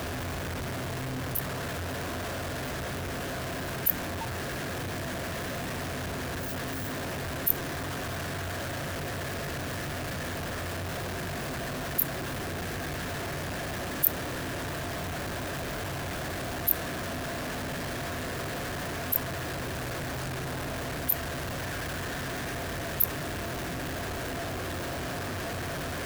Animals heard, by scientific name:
Poecilimon antalyaensis